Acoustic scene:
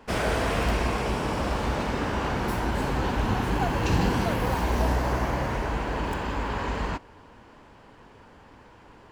street